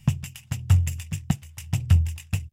Samba Pandeiro (v2)
A simple standard samba beat played on the pandeiro, postprocessed with Electri-Q 'digital'
beat, brasil, pandeiro, samba